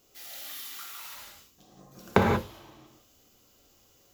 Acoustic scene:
kitchen